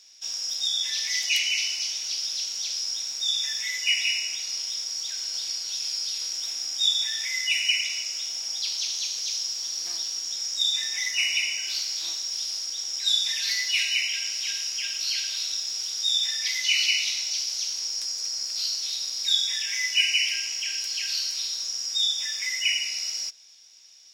Thailand jungle day birds crickets insects echo cleaned
Thailand, insects, crickets, field-recording, day, jungle, birds